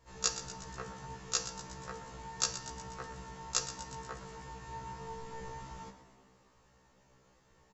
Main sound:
valve